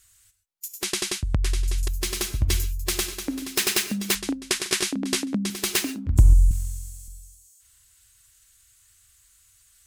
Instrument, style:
drum kit, hiphop